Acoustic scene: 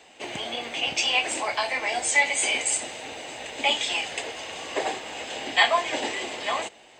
subway